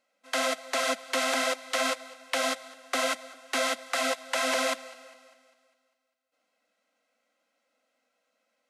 Chord Stab Lead (150 BPM: Hard Dance/ Hardstylez/ Hardcore)
This is a chord stab lead created using two instances of Sylenth1 and third party effects, ideally suited for Hard Dance tracks.
150-BPM, Chord, C-Major, Dance, EDM, Electric, electric-dance-music, Hard, Hardcore, Hard-Dance, Hardstylez, Lead, Music, Stab